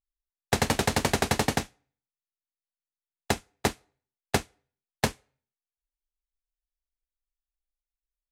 Dry Assault Rifle Automatic
Dry sound left without reverb. Made in ableton live by layering samples together and minor processing.
assault, gun, rifle, shoot, waeapon